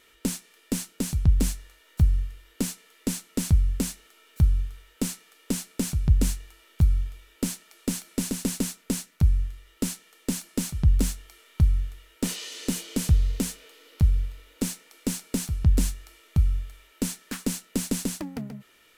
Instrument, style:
drum kit, rock